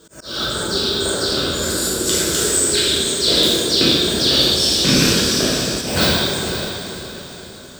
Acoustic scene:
park